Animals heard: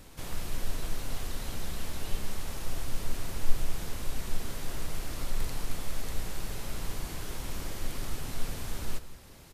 Ovenbird